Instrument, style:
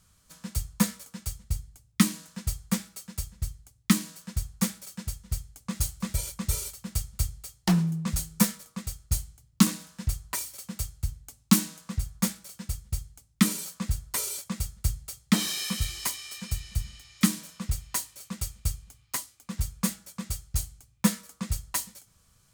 drum kit, middleeastern